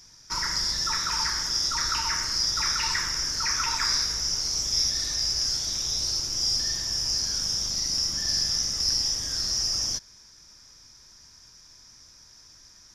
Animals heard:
Black-faced Antthrush, Dusky-throated Antshrike, Gray Antwren, Thrush-like Wren, unidentified bird